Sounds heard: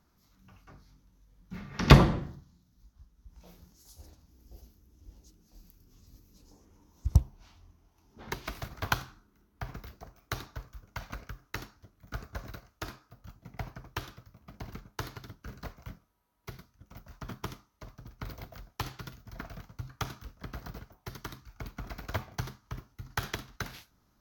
door open close, keyboard typing